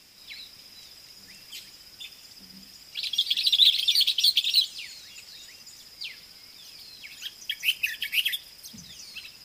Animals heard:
Black-backed Puffback, Common Bulbul